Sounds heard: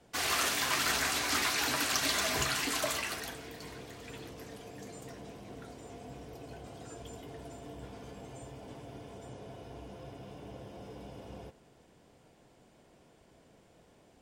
running water, toilet flushing